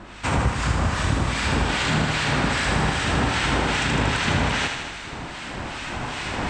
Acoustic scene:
street